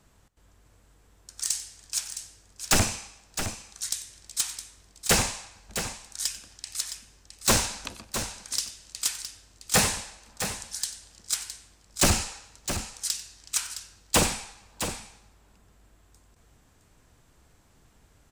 Cock and Fire
A gun sound that I made by Putting my microphone in a cereal box, putting paper into the box, and firing into the paper.
Box, Cock, Pistol